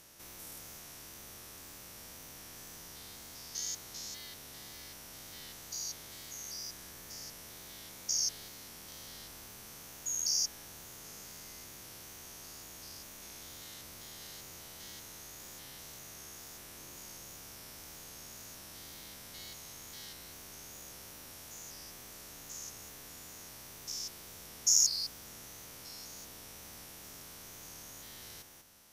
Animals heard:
Egyptian Goose, Western Yellow Wagtail